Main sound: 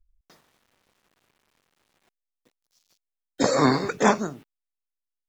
cough